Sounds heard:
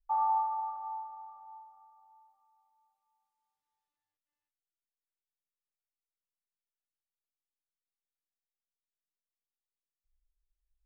alarm